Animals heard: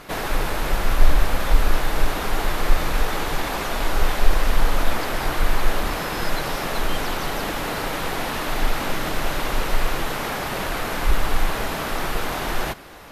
American Pipit, Rock Wren, White-crowned Sparrow